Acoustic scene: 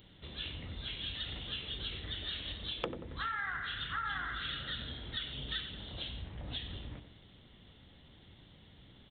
park